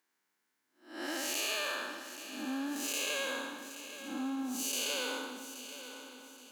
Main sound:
sneeze